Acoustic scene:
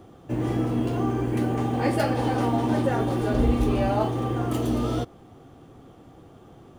cafe